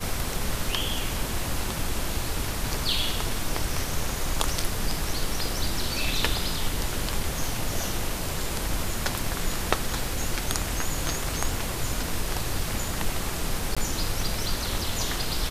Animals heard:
Black-and-white Warbler, Blue-headed Vireo, Northern Parula, Northern Waterthrush